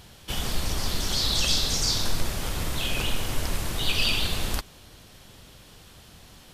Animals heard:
Ovenbird, Red-eyed Vireo